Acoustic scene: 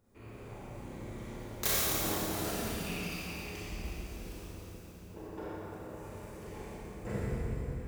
elevator